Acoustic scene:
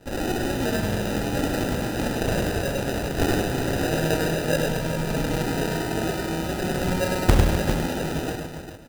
crowded indoor